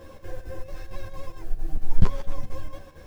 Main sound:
mosquito